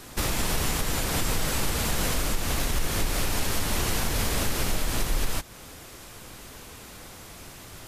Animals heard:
Golden-crowned Kinglet